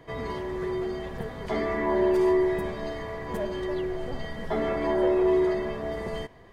Zegar-Piekarska-20-Warszawa
Zegar z warszawskiej starówki przy ul. Piekarskiej 20
Warszawa, Kuranty, clock, bell, Zegar, time